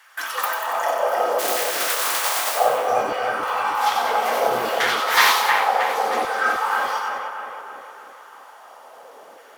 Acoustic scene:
restroom